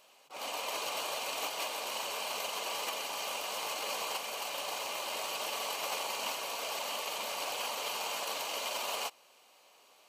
Sound of shuffle machine to shuffle cards, used for poker sessions. Please note, that it's empty in this recording, no cards loaded.
cards, motor, poker, shuffle